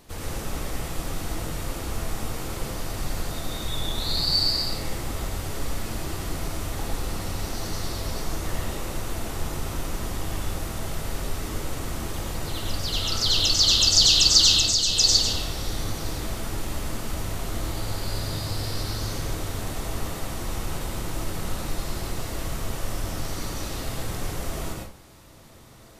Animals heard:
Black-throated Blue Warbler, Chestnut-sided Warbler, Ovenbird